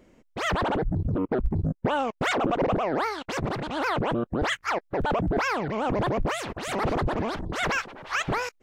These samples made with AnalogX Scratch freeware.
scratch, synthetic, vinyl